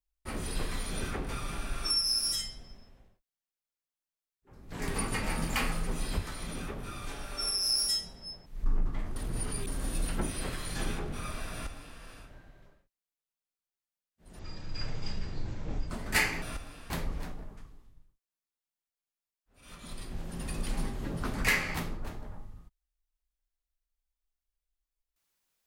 Elevator Doors 1
Despite how new the elevators are, they still squeak and creak whenever they open or close. No mechanical elevator doors are perfect. However, it does conveniently remind everyone that the elevator does open and close. So that's a good thing!
(Recorded using a Zoom H1 recorder, mixed in Cakewalk by Bandlab)
Clang, Close, Creak, Door, Elevator, Mechanical, Metal, Open, Squeak